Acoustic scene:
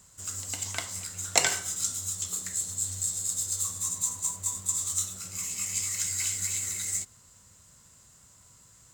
restroom